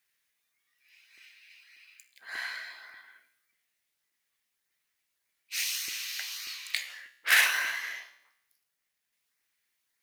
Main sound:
sigh